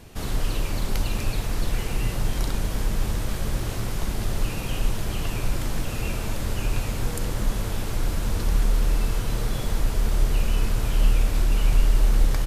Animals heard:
American Robin, Hermit Thrush, Ovenbird